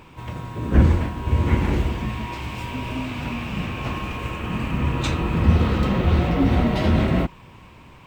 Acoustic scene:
subway